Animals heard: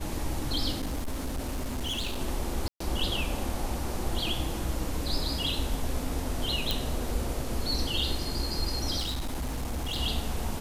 Red-eyed Vireo, Yellow-rumped Warbler